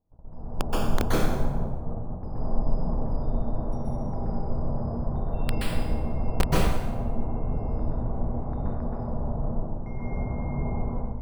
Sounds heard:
chime, bell